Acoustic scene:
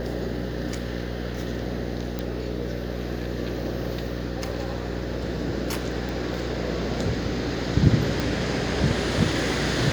residential area